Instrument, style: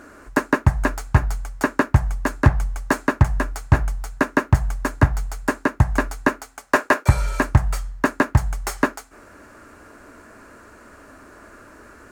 drum kit, afrobeat